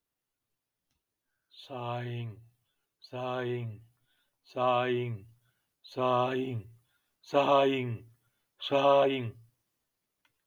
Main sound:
sigh